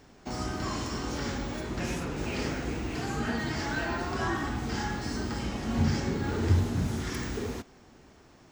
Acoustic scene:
cafe